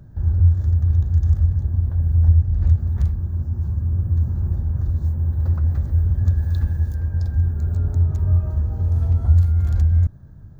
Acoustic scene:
car